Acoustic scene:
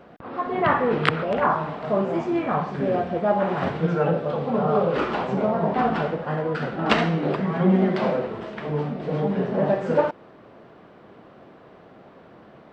crowded indoor